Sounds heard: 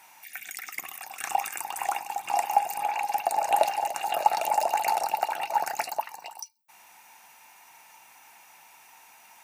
fill (with liquid), trickle and dribble, liquid, pour